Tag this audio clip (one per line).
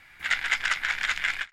tape
mojomills
vintage
lo-fi
lofi
collab-2
bottle
Jordan-Mills
pill